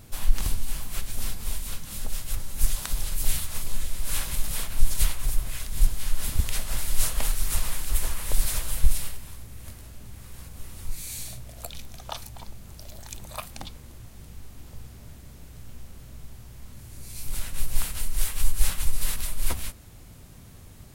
Petting my dog